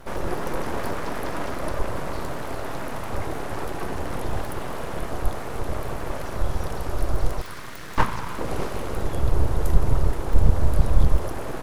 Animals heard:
Song Sparrow